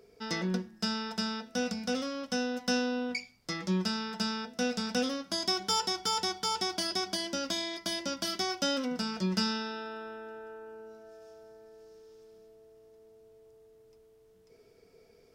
Test sound for "Audio Signal Processing for Music Applications" class.
Guitar: Guild AD-3
Recording device: Galaxy Nexus 2 (I9250) internal microphone.
Recording date: November 23, 2014